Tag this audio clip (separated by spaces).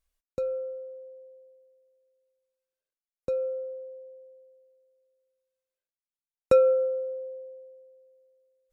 bell-like bowl ceramic ceramics mid-side MS onesoundperday2018 percussion soft-hit tap